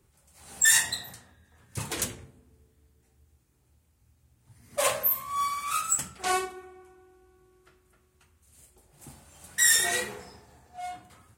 Rusty oven door
A sound of an old oven door. Useful for horror or as an industrial hatch.
This is an unprocessed original sound record.
door, echo, hatch, hinge, horror, industrial, metal, old, oven, rusty, squeak, squeaky